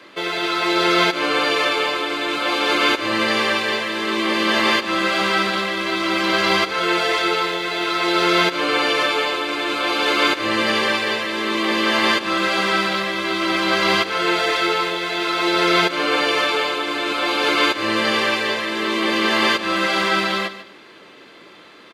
Sad Theme
Simple thing i made in FL studio, i'm a beginner.. would be lovely to get some tips :)
Sad, ending, Slow